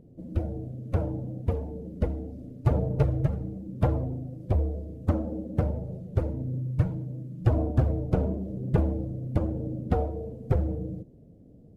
circular hand drum half volume slowed
When I came to the strange decision to try recording my poems as songs I looked for ambience around the house. This is a Native American hand held drum of octagonal shape
deep-sound, drum, percussion